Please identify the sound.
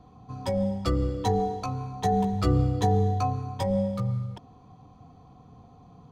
village main theme
A track created for RPG styled game villages. Created with a synthesizer and recorded with MagiX studio. Can easily be looped.
ambient, atmosphere, background, background-sound, music, village